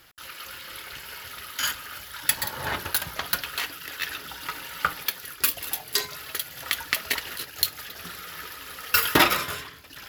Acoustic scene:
kitchen